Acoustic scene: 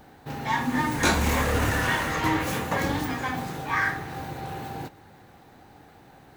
elevator